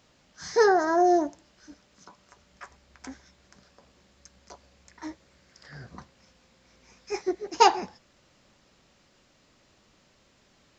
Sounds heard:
speech, human voice